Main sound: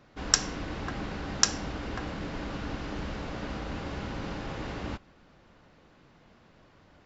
valve